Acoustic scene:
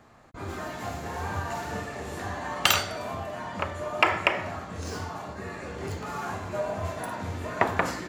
restaurant